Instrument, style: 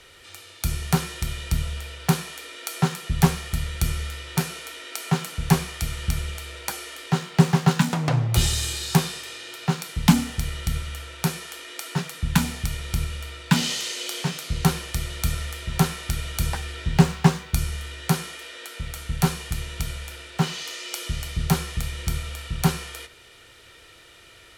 drum kit, rock